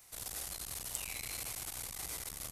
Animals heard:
Veery